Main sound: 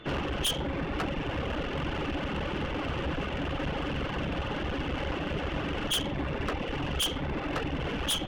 valve